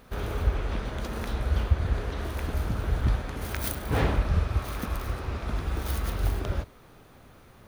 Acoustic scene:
residential area